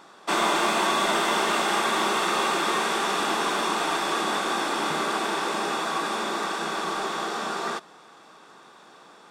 About one and a half minute of beautiful soundescapism created with Etheric Fields v 1.1 from 2MGT. Enjoy!
Ambient, Drone, Electronic